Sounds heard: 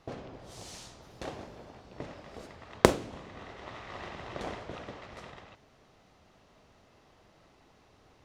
fire, fireworks, explosion